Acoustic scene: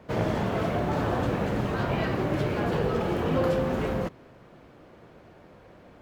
crowded indoor